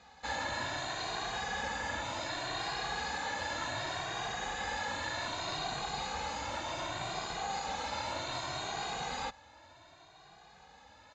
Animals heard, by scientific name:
Phyllomedusa distincta